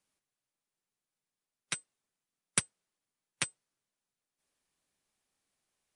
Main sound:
hammer